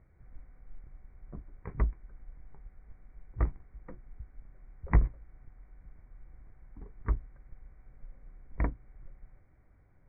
Ceiling Light Switch on 1990 Volvo 240 Sedan
The ceiling light switch being flicked on a 1990 Volvo 240 DL sedan.
1990s, vintage, vehicle, volvo, 1990, volvo-240, car, cars, old-car, light, old-cars, 90s, switches, 1990s-car, light-switch, automotive, 240, antique-car, switch, nineties, vintage-car